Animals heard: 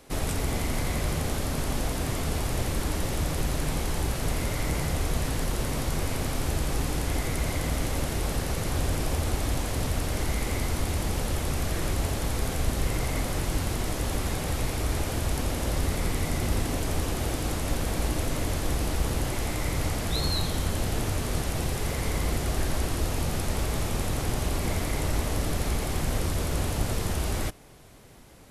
Eastern Wood-Pewee